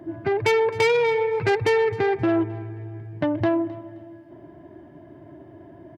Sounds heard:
electric guitar, guitar, plucked string instrument, musical instrument, music